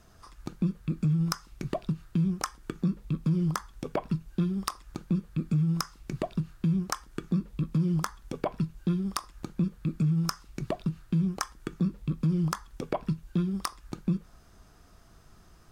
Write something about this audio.
some crappy beatboxing 107bpm